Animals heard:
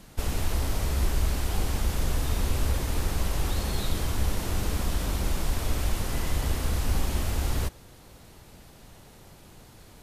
Eastern Wood pewee